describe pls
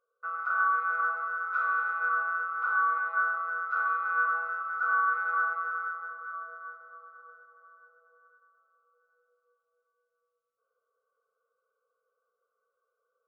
Three facility hazard alarms/Tres alarmas de peligro en instalaciones
Three different alarms, created from scratch with a Roland JD-Xi + Protools + Roland Quad-Capture.